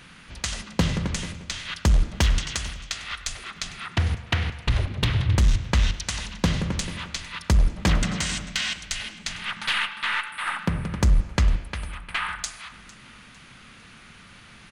Glitch Drum loop 8d - 8 bars 85 bpm
Loop without tail so you can loop it and cut as much as you want.
beat, drum, drum-loop, drums, electronic, glitch, groovy, loop, percussion, percussion-loop, rhythm